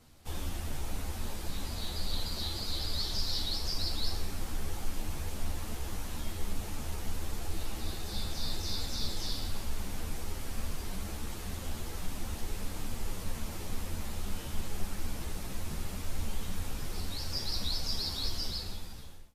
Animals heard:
Common Yellowthroat, Ovenbird, Red-eyed Vireo